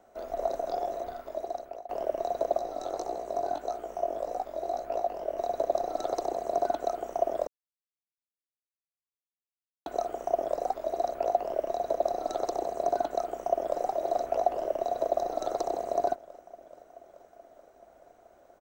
Boiling Liquid
boiling, bubbling, cooking, environmental-sounds-research, gurgling, liquid